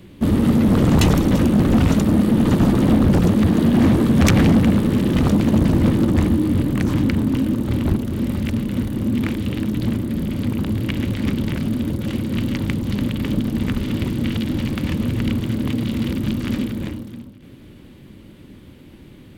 Bike downhill
This is a mountain bike subjective field recording. Bike velocity download. The micro is in the bike. Micro: AUDIO-TECHNICA condenser (mono) AT835b in a DAT SONY TCD-D7. Digital transfer to PROTOOLS. Place: Sant Quirze del Valles, Catalonia, Spain.